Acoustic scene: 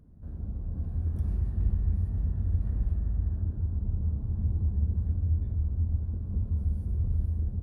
car